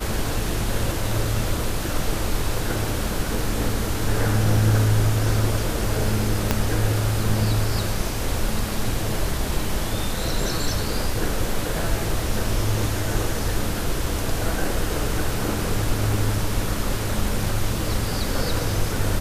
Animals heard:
Black-throated Blue Warbler, Blackburnian Warbler